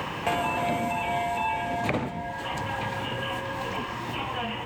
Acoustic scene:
subway